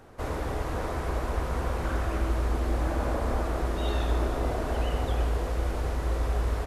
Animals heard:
American Robin, Blue Jay